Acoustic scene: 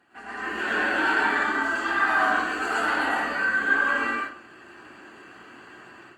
crowded indoor